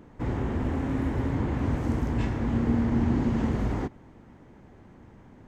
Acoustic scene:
residential area